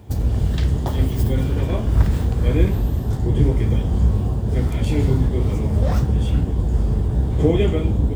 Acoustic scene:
crowded indoor